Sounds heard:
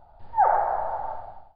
animal